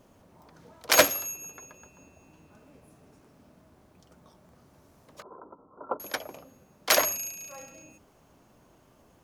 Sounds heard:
mechanisms